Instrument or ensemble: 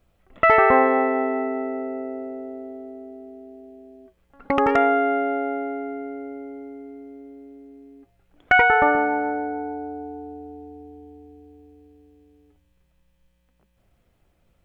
electric guitar